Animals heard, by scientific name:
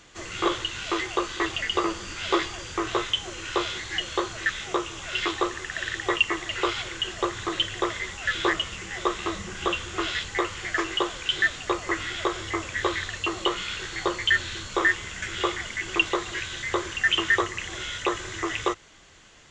Boana bischoffi, Boana faber, Physalaemus cuvieri